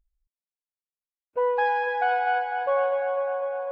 Few notes played on software synthesizer
Please check up my commercial portfolio.
Your visits and listens will cheer me up!
Thank you.
4-notes, digital, lead, mel, notes, pad, sample, soft, synth, synthesized